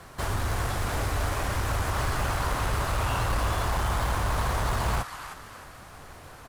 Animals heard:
American Goldfinch, Black-capped Chickadee, Great Crested Flycatcher